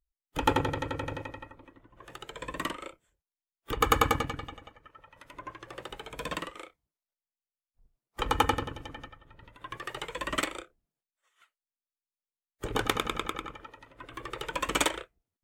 Cartoon 4'' Boing w. modulation
Cartoon Boing Sound created with a ruler. The 101 Sound FX Collection